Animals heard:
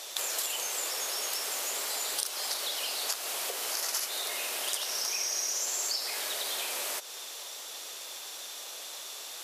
Black-and-white Warbler, Northern Parula, Red-eyed Vireo